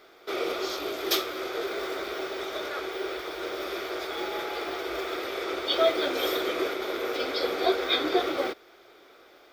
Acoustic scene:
bus